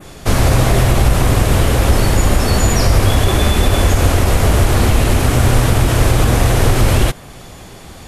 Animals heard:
Song Sparrow